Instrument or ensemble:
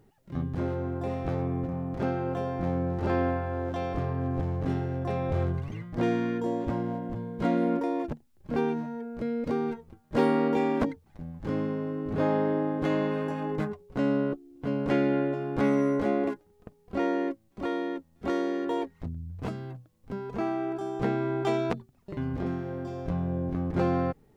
acoustic guitar